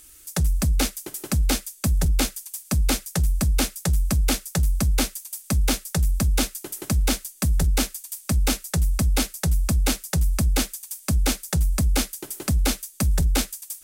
dnb-drums-172-01
172, 172bpm, bpm, dnb, drum, drumnbass, drums